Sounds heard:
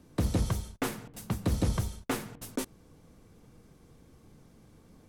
snare drum, drum kit, drum, percussion, musical instrument, music